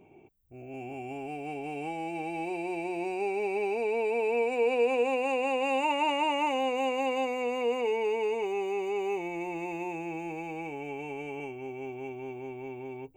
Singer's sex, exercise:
male, scales